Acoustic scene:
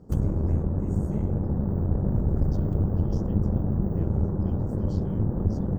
car